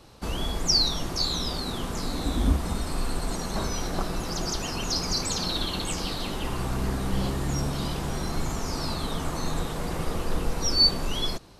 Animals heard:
Rufous-collared Sparrow, Yellow-faced Grassquit